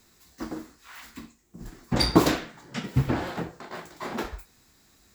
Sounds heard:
door open close, footsteps